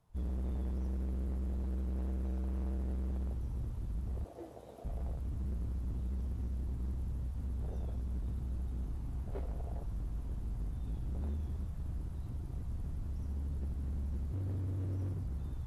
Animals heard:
Blue Jay, Eastern Kingbird